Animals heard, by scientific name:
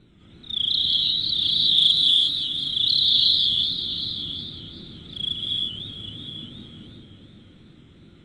Teleogryllus mitratus